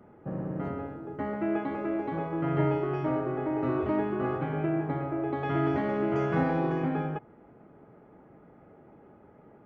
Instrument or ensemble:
solo piano